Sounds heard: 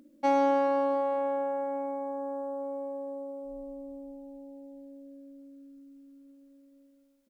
keyboard (musical), musical instrument, music